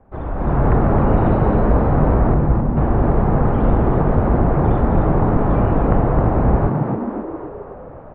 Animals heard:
Red-eyed Vireo